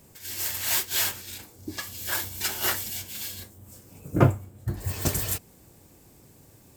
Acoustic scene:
kitchen